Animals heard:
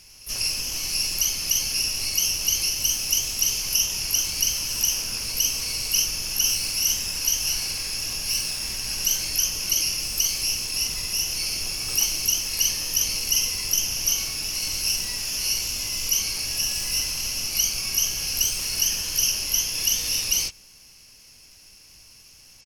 Buff-throated Woodcreeper, Dusky-capped Greenlet, Dusky-throated Antshrike, Hauxwell's Thrush, Long-billed Woodcreeper, Plain-winged Antshrike, Thrush-like Wren